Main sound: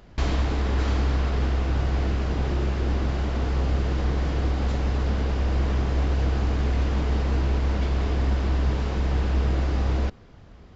fan